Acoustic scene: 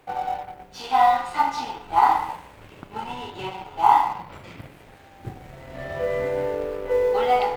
elevator